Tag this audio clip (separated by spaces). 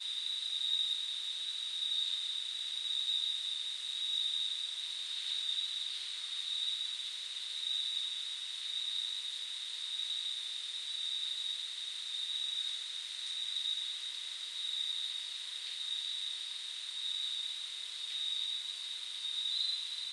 ambiance ambient atmos atmosphere background background-sound crickets field-recording film insects night soundscape